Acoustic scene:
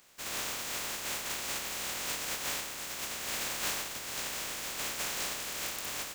crowded indoor